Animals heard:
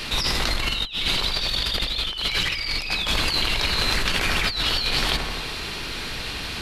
Hawaii Amakihi, Hawaii Creeper